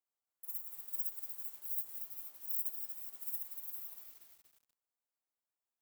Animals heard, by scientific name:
Pholidoptera griseoaptera